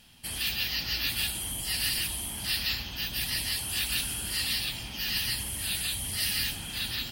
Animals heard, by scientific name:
Pterophylla camellifolia